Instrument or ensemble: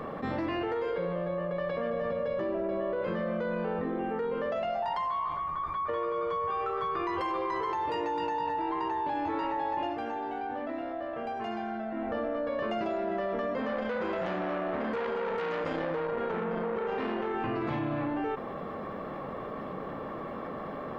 solo piano